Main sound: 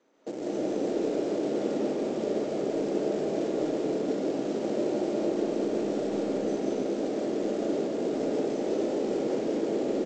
fan